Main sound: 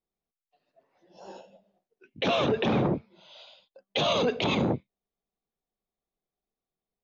cough